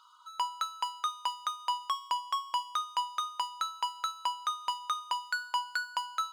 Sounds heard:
ringtone, telephone, alarm